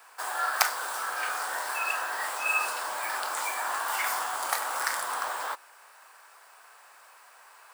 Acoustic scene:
park